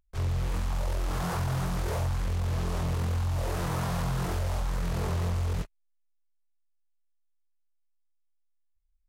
multisampled Reese made with Massive+Cyanphase Vdist+various other stuff
processed, hard, distorted, reese